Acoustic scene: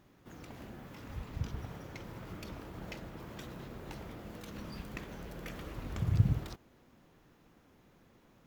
residential area